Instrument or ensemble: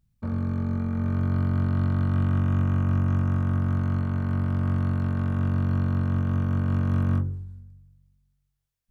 contrabass